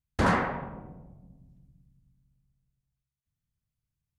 Plat mŽtallique gong f dble
household, percussion